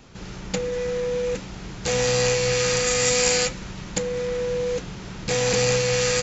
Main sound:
slide rail